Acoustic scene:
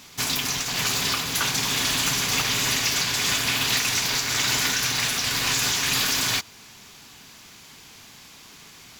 kitchen